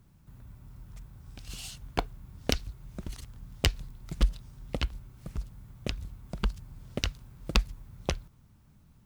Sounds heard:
walk and footsteps